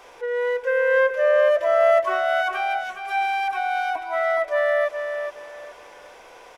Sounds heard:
wind instrument and woodwind instrument, musical instrument, music